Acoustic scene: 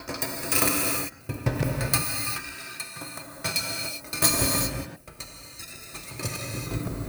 kitchen